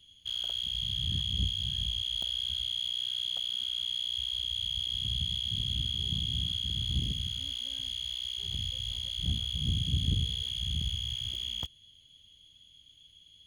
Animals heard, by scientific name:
Gryllotalpa vineae